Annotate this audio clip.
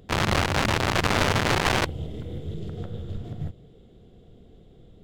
rotative mezclas
balls, edited, free, rotative